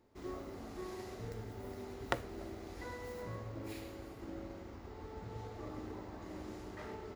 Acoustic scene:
cafe